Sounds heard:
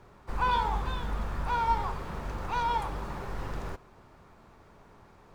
gull and seagull, bird, wild animals, animal